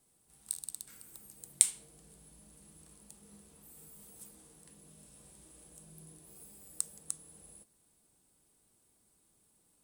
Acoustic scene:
elevator